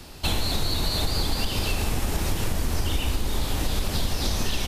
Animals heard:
Black-throated Blue Warbler, Eastern Wood pewee, Ovenbird, Red-eyed Vireo